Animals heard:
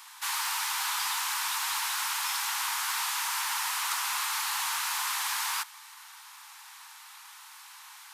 Black-throated Green Warbler